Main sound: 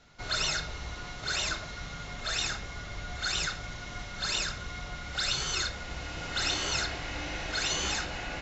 slide rail